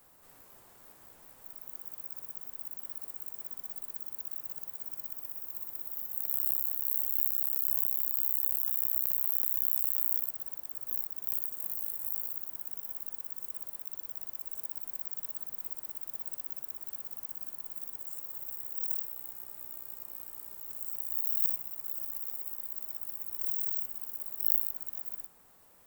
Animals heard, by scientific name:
Stenobothrus rubicundulus